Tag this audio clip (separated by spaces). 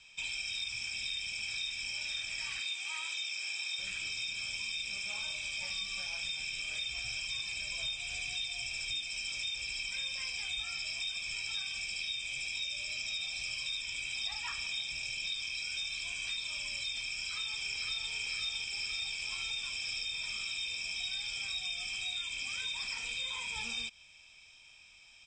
Uganda birds crickets field night